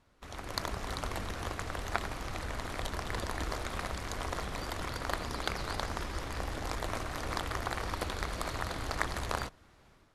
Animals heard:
American Goldfinch